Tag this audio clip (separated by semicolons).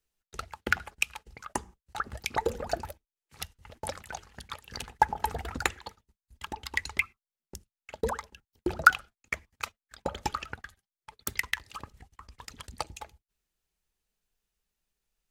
bubble; sticky